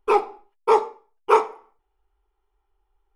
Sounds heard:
bark, dog, domestic animals and pets, animal